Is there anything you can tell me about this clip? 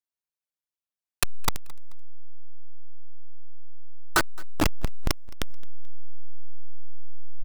Just a few foley sounds of me pressing the open/close button on a steel Thermos flask, then putting the cap on and taking it off. Recorded with a 5th-gen iPod touch.